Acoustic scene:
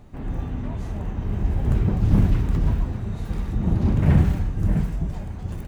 bus